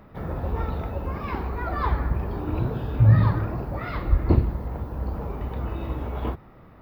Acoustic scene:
residential area